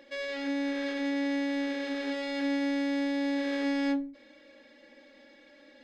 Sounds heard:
bowed string instrument, musical instrument, music